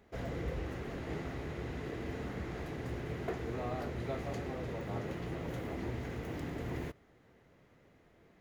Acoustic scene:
subway